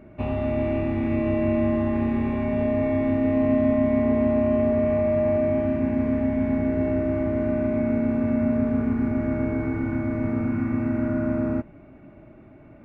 The Cymbal in My Life
A drone created from processed acoustic material, a bowed cymbal. The many shifting harmonics are emphasized by the time expansion processing. An imaginary, abbreviated, electronic version of a Morton Feldman composition.
drone, harmonics, metallic, overtones, resonant